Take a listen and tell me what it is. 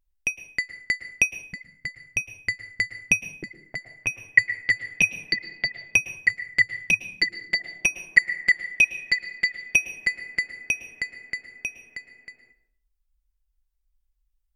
RACCA Guillaume 2019 2020 tick
This song has been created from generating rythmth track in Audacity. I set the tempo at 190bpm, 3 beats ber par for 10 bars. I took the long drip for the beat sound. Then i duplicated the track once and used the time shift tool for moving my second track. I used the wahwah effect on both and I duplicated one last time the second track. I added reverb on the third track and moving again with the time shift tool. It gets delay between each track.
drip, fast, water, drop, crystal, reverberation